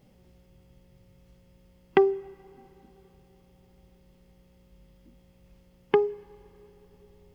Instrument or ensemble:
electric guitar